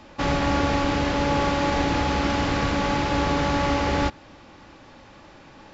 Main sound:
fan